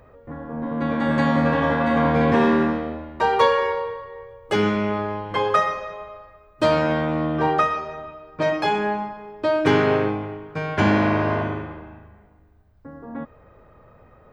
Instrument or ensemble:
solo piano